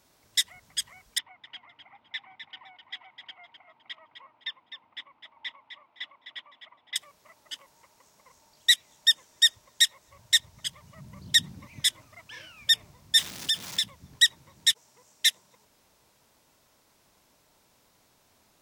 Prairie Dogs from Bad Lands-South Dakota
A field of Prairie Dogs chirping. Recorded in the Bad Lands of South Dakota.
chirps, ground-squirrel, prarie-dogs